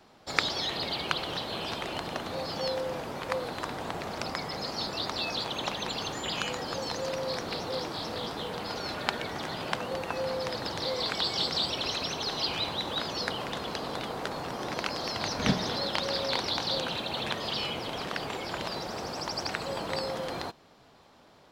Morning-Drizzle
Drizzle in a tent at the Cumberland Campsite in Fort Augustus.